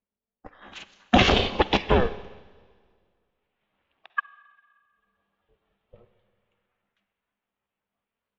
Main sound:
cough